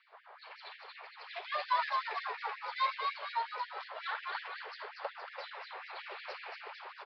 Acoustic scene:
park